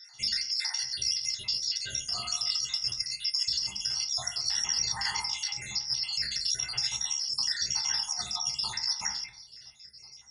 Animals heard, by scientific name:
Boana albopunctata